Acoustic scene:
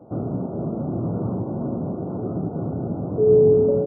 elevator